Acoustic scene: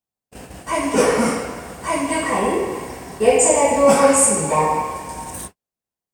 subway station